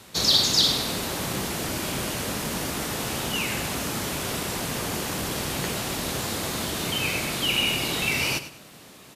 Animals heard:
American Robin, Black-throated Blue Warbler, Ovenbird, Veery